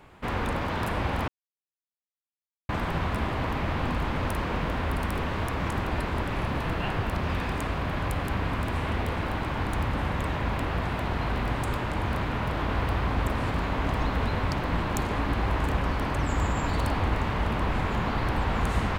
Noise of Novosibirsk street.
Recorded: 2013-11-19
XY-stereo.
Recorder: Tascam DR-40
ambiance, ambience, atmosphere, city, cityscape, field-recording, Novosibirsk, Russia, soundscape, suburb, suburban, town, urban